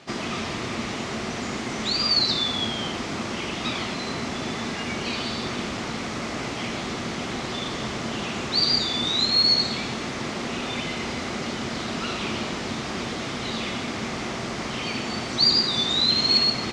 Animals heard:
Black-capped Chickadee, Black-throated Green Warbler, Blackburnian Warbler, Blue-headed Vireo, Brown Creeper, Eastern Wood pewee, Ovenbird, Red-eyed Vireo, Wood Thrush, Yellow-bellied Sapsucker